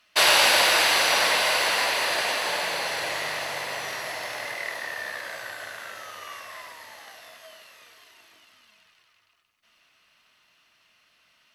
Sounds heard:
tools